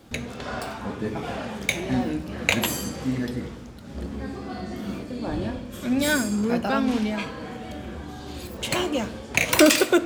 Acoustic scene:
restaurant